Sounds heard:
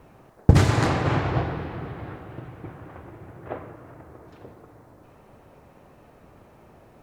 fireworks, boom, explosion